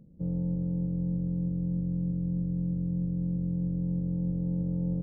Super FM Pad F1
An evolving pad type sound created on a Nord Modular synth using FM synthesis and strange envelope shapes. Each file ends in the note name so that it is easy to load into your favorite sampler.
digital, drone, evolving, multi-sample, multisample, nord, note, sound-design